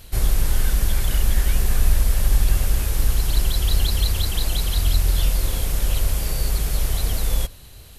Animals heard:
Eurasian Skylark, Hawaii Amakihi